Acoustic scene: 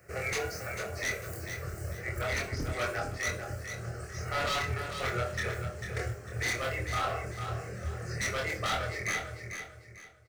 residential area